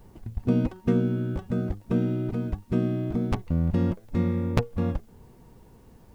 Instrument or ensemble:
acoustic guitar